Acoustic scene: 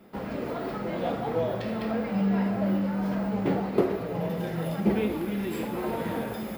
cafe